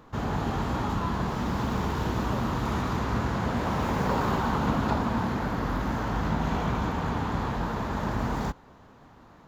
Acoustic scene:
street